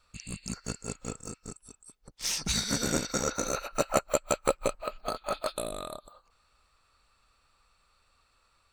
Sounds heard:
laughter, human voice